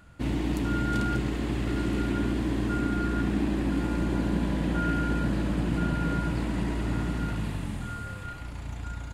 Tractor work in the city park. Clearing the site.
Recorded: 2015-06-25
Recorder: Tascam DR-40